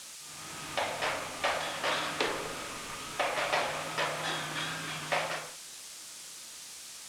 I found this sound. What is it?
Crane, Noises 01
An active crane that carries heavy objects, workers are pushing buttons and making all kinds of sounds and noises.
This sound can for example be used in real-time strategy games, for example when the player is clicking on a building/construction - you name it!
/MATRIXXX
area, builders, construction, crane, field, fields, machine, noise, noises, object, objects, work, workers, work-field